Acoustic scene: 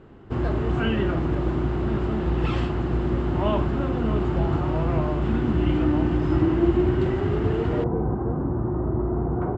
subway